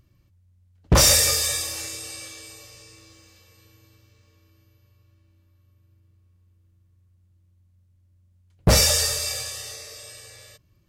some Crashes on my Sabian B8 crash cymbal.